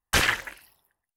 Sludge Footstep 3
Footstep, Sludge